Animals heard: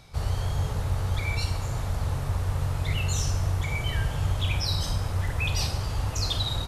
Gray Catbird